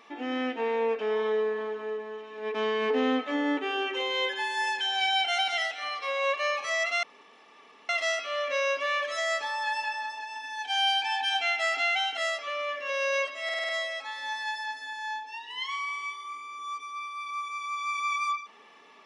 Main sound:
violin